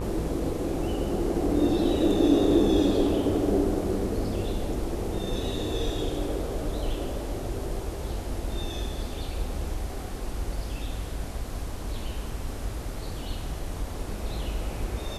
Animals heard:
Blue Jay, Red-eyed Vireo